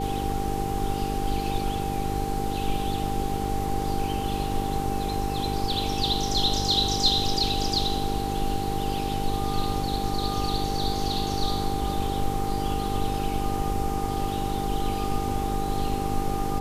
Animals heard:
Eastern Wood pewee, Ovenbird, Red-eyed Vireo